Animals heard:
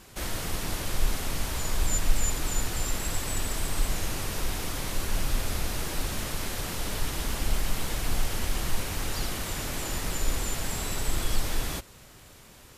Golden-crowned Kinglet, Mountain Chickadee, Pine Siskin, Steller's Jay